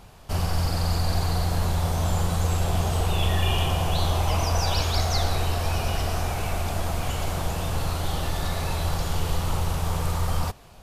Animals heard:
Black-throated Blue Warbler, Blackburnian Warbler, Chestnut-sided Warbler, Pine Warbler, Rose-breasted Grosbeak, Scarlet Tanager, Wood Thrush